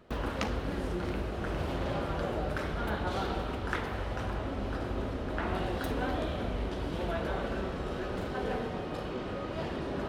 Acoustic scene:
crowded indoor